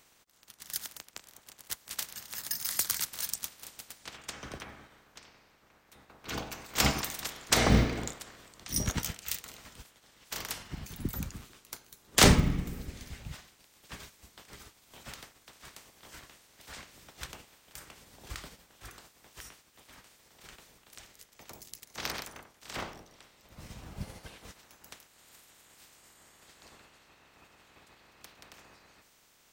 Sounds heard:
door open close, footsteps, keychain, window open close